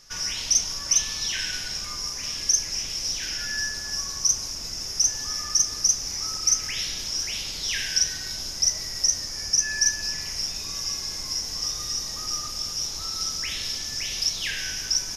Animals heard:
Black-capped Becard, Black-faced Antthrush, Buff-breasted Wren, Dusky-capped Greenlet, Gray Antbird, Hauxwell's Thrush, Screaming Piha, Thrush-like Wren, unidentified bird